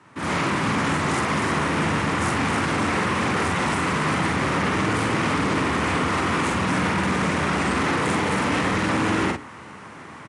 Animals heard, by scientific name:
Chorthippus brunneus